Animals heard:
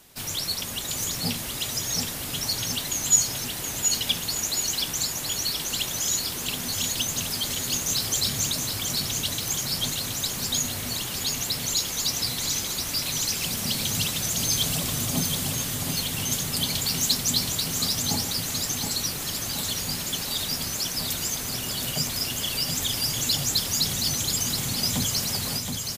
Mariqua Sunbird